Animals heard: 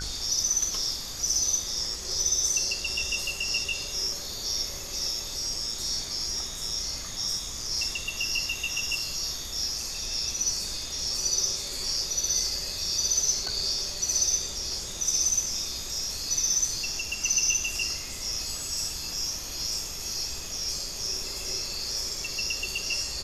Hauxwell's Thrush, Little Tinamou